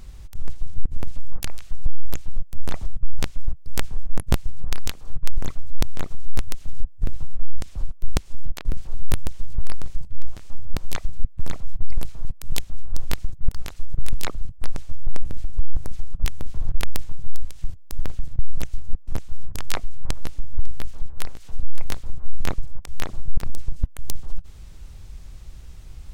Noise Garden 08
1.This sample is part of the "Noise Garden" sample pack. 2 minutes of pure ambient droning noisescape. Noise interrupted with clicks.
electronic, soundscape